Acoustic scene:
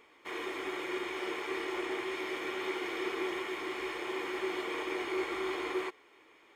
car